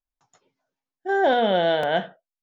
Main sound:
sigh